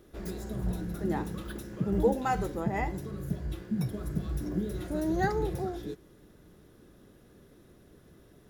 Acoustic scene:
restaurant